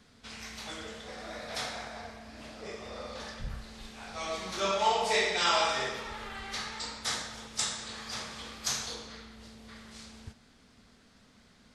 georgia informationcenter stall
The acoustically interesting bathroom inside the Georiga Visitor Center recorded with DS-40 and edited in Wavosaur.
road-trip, field-recording